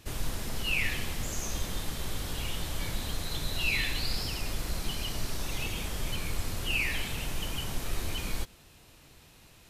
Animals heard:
American Robin, Black-capped Chickadee, Black-throated Blue Warbler, Red-eyed Vireo, Veery